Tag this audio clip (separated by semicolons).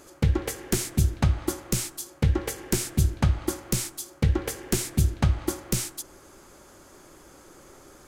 synth; percussion-loop; improvised; ambient; rhythmic; sad; 130-bpm